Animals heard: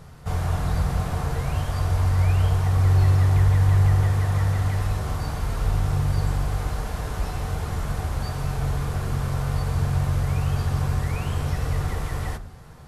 Northern Cardinal